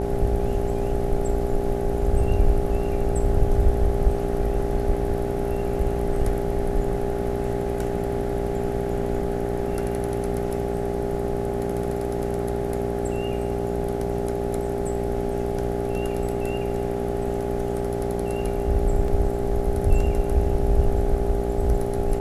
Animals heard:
Tufted Titmouse